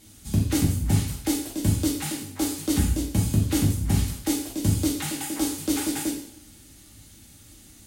Tortoise vs. Hare 160bpm
A fidgety Drum and Bass loop with a cowbell, a bunch of claps, shakers and tambourines, arranged in FL Studio, run through FL Studio's Gross Beat plugin, which was set to 1/2 speed slow, and this is what the original and the processed drumloop sound like combined.
beat, break, loop, percussion, rhythm, upbeat